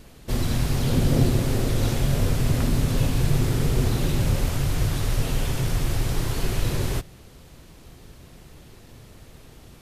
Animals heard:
Red-eyed Vireo